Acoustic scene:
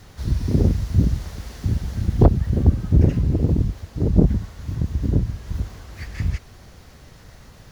residential area